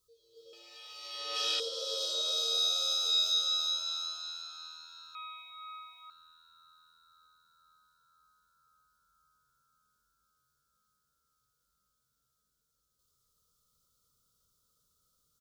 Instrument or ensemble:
suspended cymbal